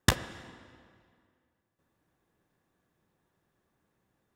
Sine waves processed randomly to make a cool weird video-game sound effect.
random, glitch, fx, video, effect, game, electronic, processed, pc